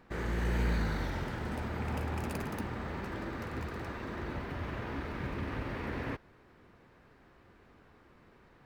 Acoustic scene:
street